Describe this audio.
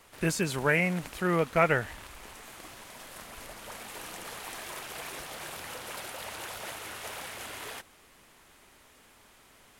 FIELD LA Rain Park Water in gutter 01
Rain recorded in Los Angeles, Spring 2019.
Water running through a gutter in Griffith Park.
Los-Angeles, water, field-recording, rain, AudioDramaHub